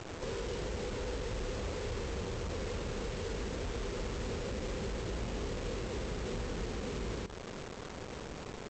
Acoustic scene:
subway